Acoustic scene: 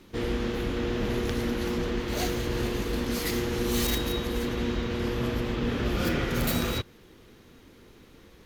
subway station